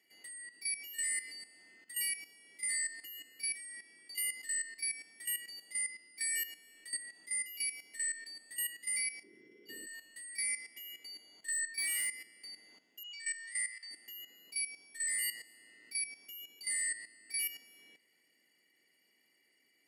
several spoons (1'00") OLD
This began with one recording of a metal tablespoon being struck with a second metal spoon. I then trimmed the hardest part of the original attack. Next, I created five additional spoon recordings, each a pitch-shifted and time-shifted version of the original (+100 cents, +200, +400, +800, +1600). I set each of these on a loop, so they would each repeat at a different rate (based on their new length). I did not use normalization on this because despite the visible headroom on the file, any increase in the gain brought out unwanted room noise. I prefer the headroom over the noise.
bell, chime, ding, loop, math, MTC500-M002-s14, ring, ringing, tablespoon, windchime